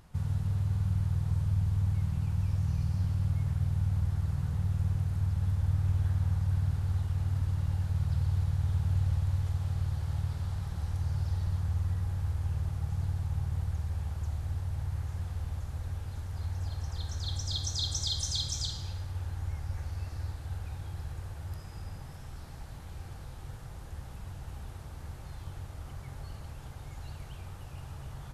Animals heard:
American Goldfinch, Brown-headed Cowbird, Gray Catbird, Ovenbird